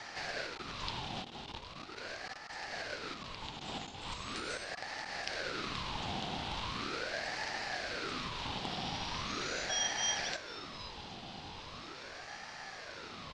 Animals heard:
Black-throated Green Warbler, Blackburnian Warbler